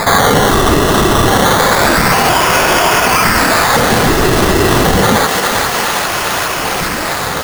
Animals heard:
unidentified bird